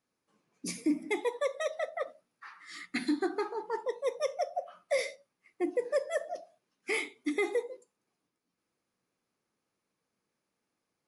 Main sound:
laughter